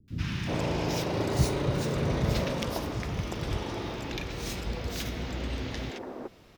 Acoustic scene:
street